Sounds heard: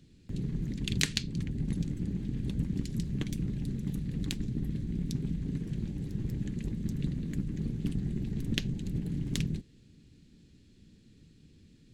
fire